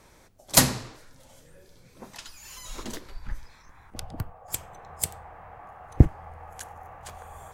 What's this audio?
smoking break winter
This sound is created with two sounds that I recorded at the university. First, the sound of the huge door to out, then the lighter (which helps to feel the cold around) and the sound of someone smoking a cigarette.
First of all, I cut the two fragment,from two different track, that I wanted for my mix. After, I first worked on the door sound. After I reduced noises, because all seemed better after noises reduced ! I made the same thing for the other sound, the lighter and smoker one.
Then I ad the last one at the end of the first one, mix a little bit to make the two sounds seemed natural together.After, I normalized the track.
At the end, I saved and export my track !
flame, lighter, cigarettes, smoke, cold, cigarette